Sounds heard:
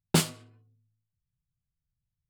snare drum, drum, percussion, musical instrument, music